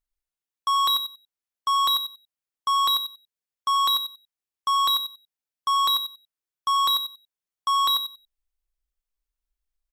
archi scifi alarm tracking 03
Science fiction alarm for radar or tracking an object. Synthesized with KarmaFX.
synthesizer, tracking, scifi, fictional, indicator, alarm, danger, indication, synthesized, tracked, warning, science-fiction